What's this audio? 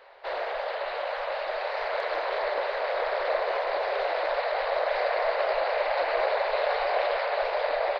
lofi beach
ocean, walking, waves, birds, florida, sand, nature, beach, water, seagulls